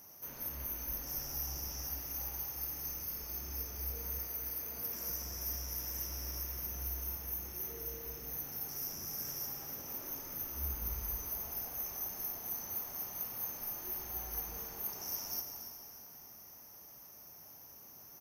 Night ambience at Praia Branca, Brazil